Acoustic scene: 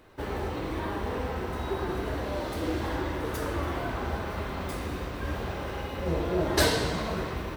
subway station